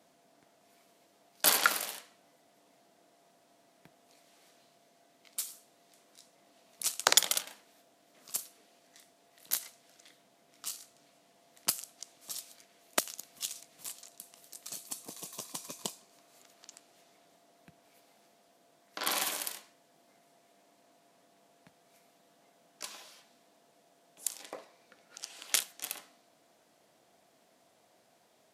A collection of sounds made by manipulating small wooden scrabble tiles in various ways to get effects for a game.